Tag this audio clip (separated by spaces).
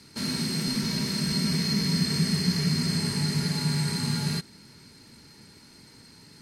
multisample space cinimatic dusty soundscape